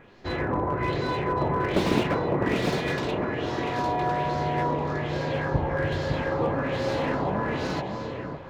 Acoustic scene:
subway station